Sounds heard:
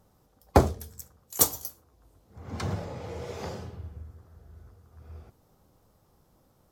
keychain, wardrobe drawer open close